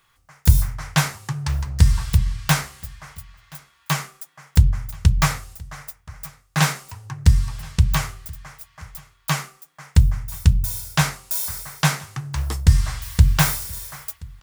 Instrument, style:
drum kit, rock